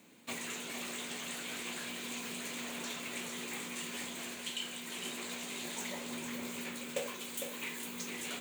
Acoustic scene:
restroom